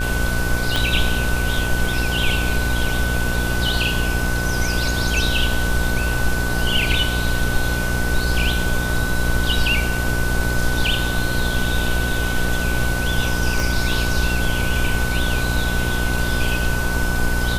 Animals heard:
Chestnut-sided Warbler, Eastern Wood pewee, Red-eyed Vireo, Scarlet Tanager, Veery